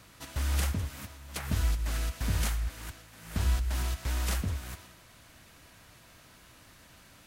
Space Flight loop